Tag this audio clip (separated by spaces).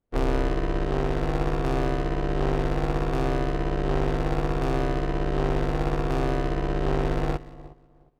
force-field soft